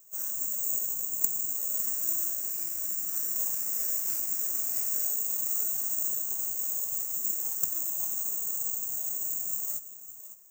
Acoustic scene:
crowded indoor